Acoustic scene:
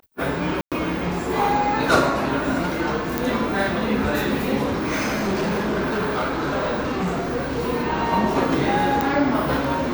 cafe